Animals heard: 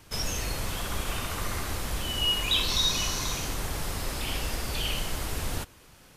Hermit Thrush, Hermit Warbler, Western Tanager